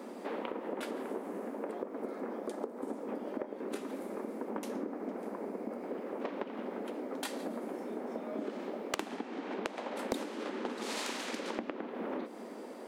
Fireworks New Year´s Eve
Midnight celebration of New Year´s Eve in a residential quarter of Prague. Fireworks, explosions, fire-crackers, rockets, loud sounds. Ambience. Recorded by Zoom H4n and normalized.
celebration, Eve, explosion, fire-crackers, firecrackers, fire-works, fireworks, New, rocket, s, year